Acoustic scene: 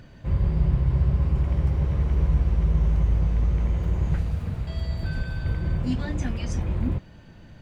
bus